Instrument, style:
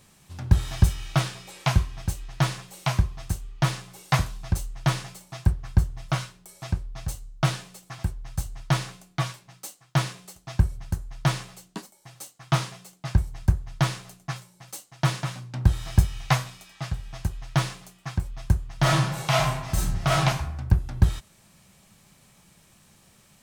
drum kit, rock